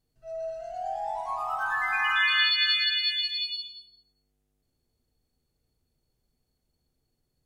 a tinkley synth buildup
build, synth, Tinkley